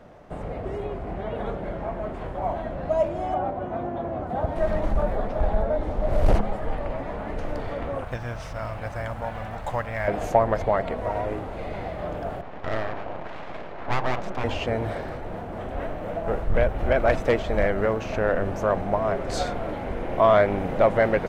Farmer's Market (With commentary)
People talking as I walk through a farmer's market in Los Angeles, near Koreatown.
ambience, city, field-recording, Market, people, talking